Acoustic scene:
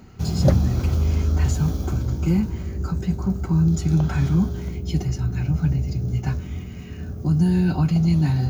car